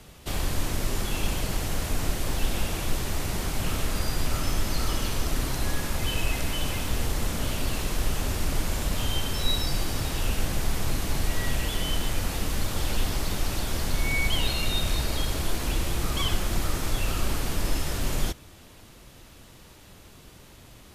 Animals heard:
American Crow, Hermit Thrush, Ovenbird, Red-eyed Vireo, Yellow-bellied Sapsucker